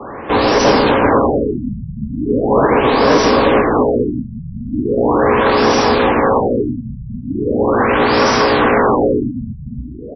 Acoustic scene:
kitchen